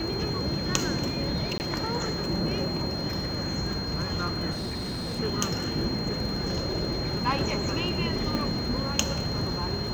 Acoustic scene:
park